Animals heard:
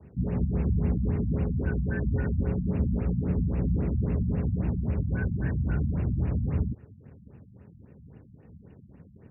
Long-tailed Manakin